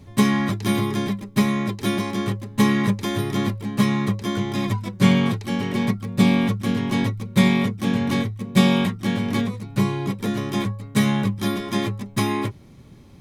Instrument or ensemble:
acoustic guitar